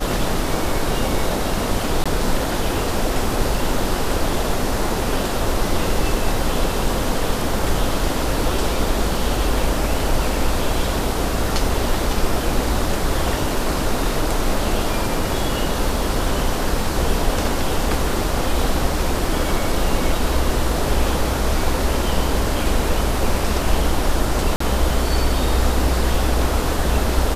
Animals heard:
Scarlet Tanager